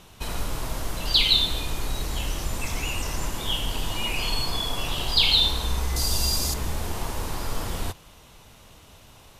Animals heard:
Black-throated Green Warbler, Blackburnian Warbler, Blue-headed Vireo, Eastern Wood pewee, Hermit Thrush, Scarlet Tanager